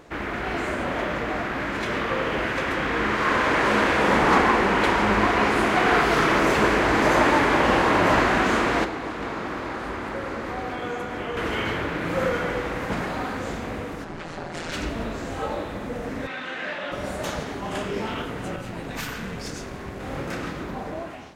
Ambience in front of a bar near a street. People talking in front of the bar (in german), cars passing by on the street in front of the bar.
Recorded with a spaced array of 2 KM184 (front) and 2 KM185 (surround) into a Zoom H6.